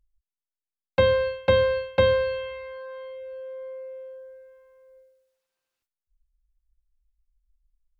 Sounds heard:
piano, keyboard (musical), musical instrument, music